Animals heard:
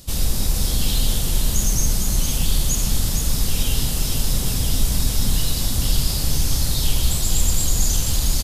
Black-capped Chickadee, Black-throated Blue Warbler, Red-eyed Vireo